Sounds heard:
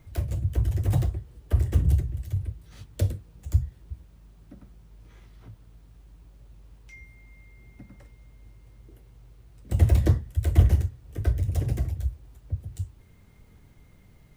keyboard typing, phone ringing